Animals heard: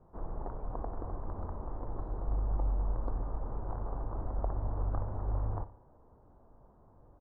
Red-eyed Vireo